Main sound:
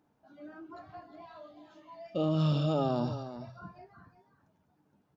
sigh